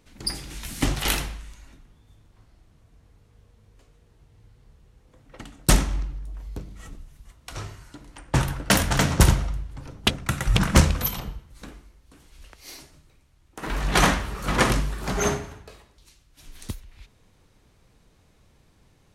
Me opening and closing wooden blinds. Recorded with an iPhone mic.
open, blinds, close